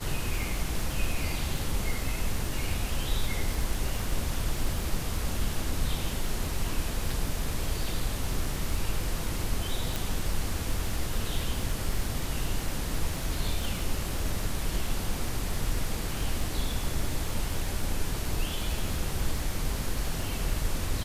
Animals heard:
American Robin, Blue-headed Vireo